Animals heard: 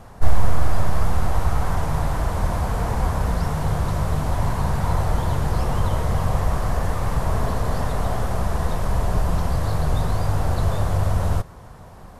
House Finch